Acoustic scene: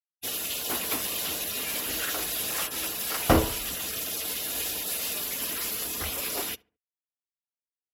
kitchen